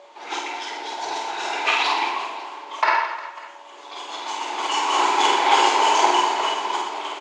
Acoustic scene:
restroom